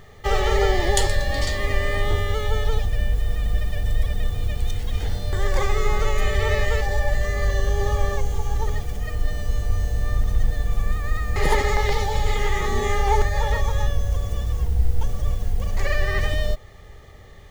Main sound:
mosquito